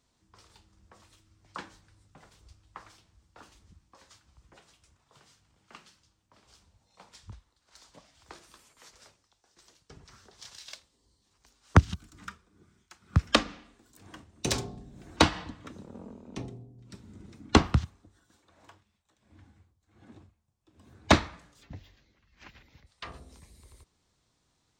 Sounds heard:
footsteps, wardrobe drawer open close